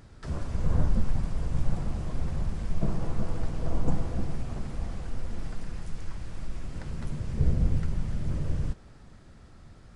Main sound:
rain